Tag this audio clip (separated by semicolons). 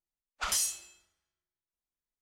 blade; sword